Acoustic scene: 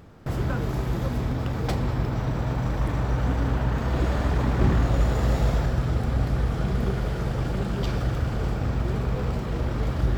street